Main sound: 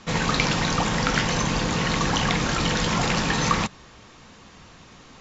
pump